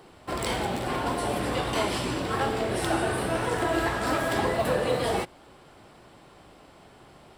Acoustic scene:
crowded indoor